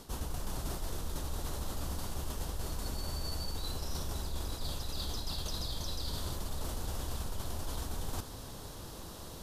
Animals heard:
Black-throated Green Warbler, Ovenbird